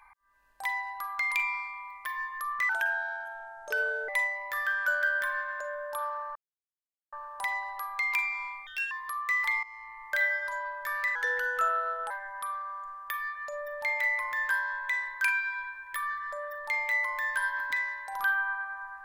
Music Box Clockwork - Lullaby
I've recorded a little clockwork music box.
I hope someone would enjoy this as much as I do... :D
Hardware: Zoom H1.